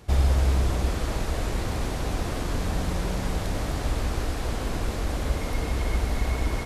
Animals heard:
Pileated Woodpecker